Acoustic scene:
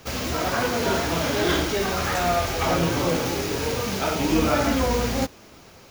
restaurant